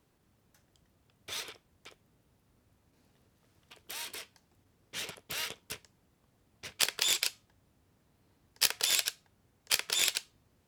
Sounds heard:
camera, mechanisms